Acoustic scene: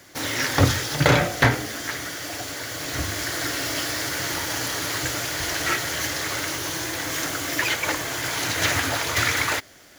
kitchen